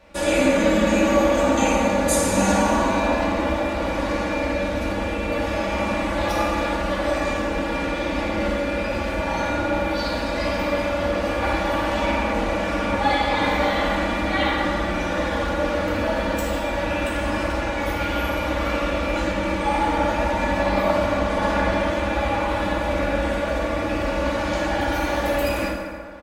Paddington train station ambience
Ambient noise from Paddington train station, London. Featuring safety announcement, mask mandate announcement and train announcement. Recorded on iPhone 8. Edited with Audacity and ProTools
crowd, station, paddington, London, ambience, announcement, train, field-recording